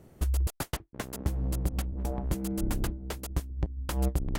Attack loop 114 bpm-07
It is a one measure 4/4 drumloop at 114 bpm, created with the Waldorf Attack VSTi within Cubase SX.
The loop has a low tempo electro feel with some expressive bass sounds,
most of them having a pitch of C. The drumloop for loops 00 till 09 is
always the same. The variation is in the bass. Loops 08 and 09 contain
the drums only, where 09 is the most stripped version of the two.
Mastering (EQ, Stereo Enhancer, Multi-Band expand/compress/limit, dither, fades at start and/or end) done within Wavelab.